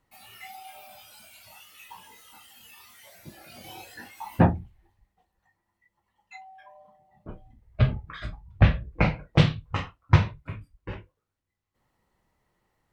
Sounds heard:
bell ringing, footsteps, running water